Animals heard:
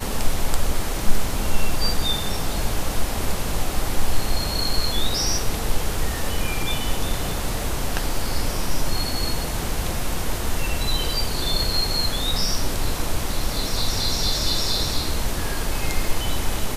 Black-throated Green Warbler, Hermit Thrush, Ovenbird